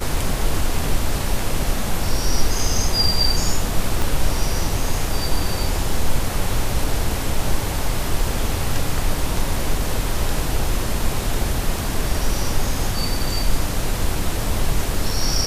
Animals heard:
Black-throated Green Warbler